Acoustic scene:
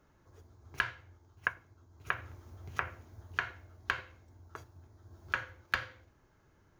kitchen